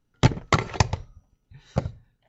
a roll of tape falling on an carpet ground, taken with AKGc4000b